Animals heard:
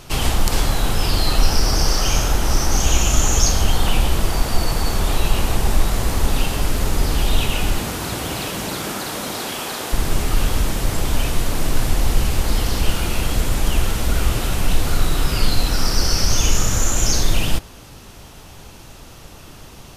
American Crow, Black-throated Blue Warbler, Black-throated Green Warbler, Northern Parula, Ovenbird, Red-eyed Vireo